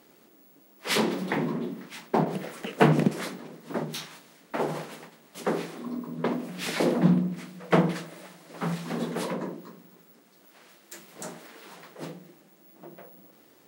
Walking on Metal Floor
Walking in Elevator